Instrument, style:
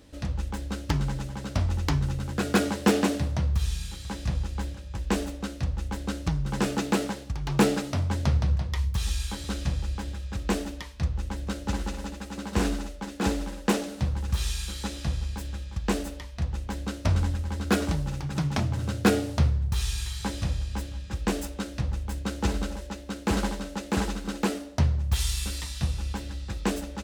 drum kit, latin